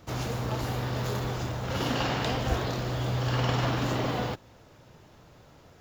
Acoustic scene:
residential area